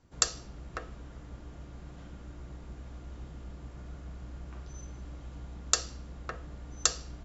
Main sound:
valve